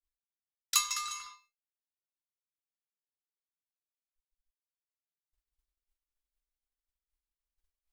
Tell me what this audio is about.
Metal stick drops on steel wheel muffled
Metal stick drops on a steel wheel muffled by hand. A little bit shorter sounds.
drop, impact, muffled, wheel